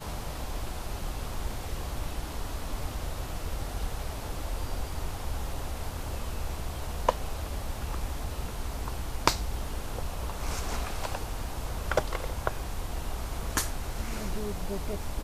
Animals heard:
American Robin